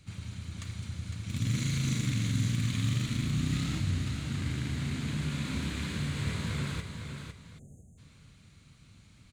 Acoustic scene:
street